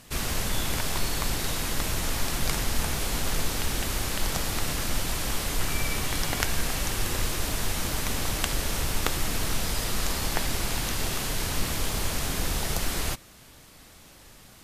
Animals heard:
Hermit Thrush